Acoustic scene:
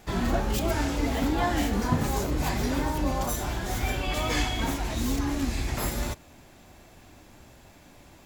restaurant